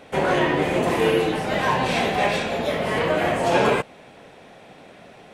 Restaurante MUAC Walla voces cubiertos 3
Este es un ambiente de la cafeteria que se encuentra en el Museo Universitario de Arte Contemporaneo (MUAC), lo grabé con una Zoom H4n que llevaba en mi bolsa aquel día.
This is an atmosphere of the cafeteria that is in the University Museum of Contemporary Art (MUAC), I recorded it with a Zoom H4n that I had in my bag that day.